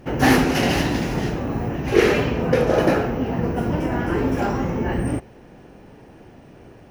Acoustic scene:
cafe